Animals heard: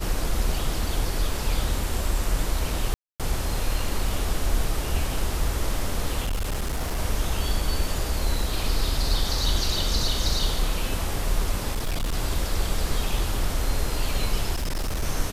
Black-throated Blue Warbler, Black-throated Green Warbler, Ovenbird, Red-eyed Vireo